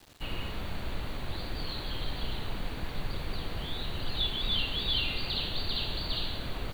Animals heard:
Chestnut-sided Warbler, Eastern Wood pewee, Mourning Warbler, Ovenbird, Veery